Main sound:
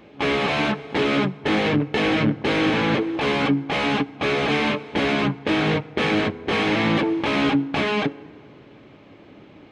guitar